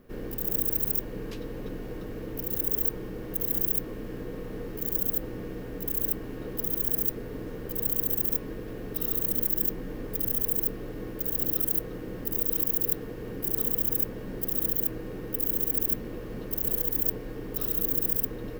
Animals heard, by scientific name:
Broughtonia domogledi